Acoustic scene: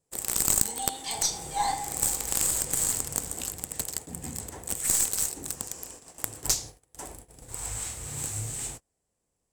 elevator